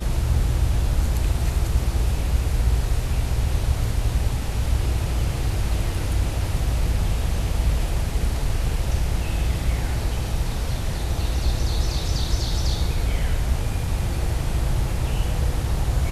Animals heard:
Ovenbird, Veery